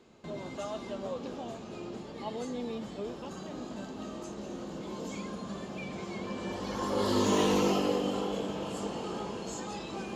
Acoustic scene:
street